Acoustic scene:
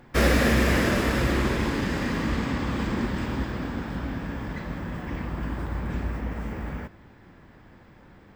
residential area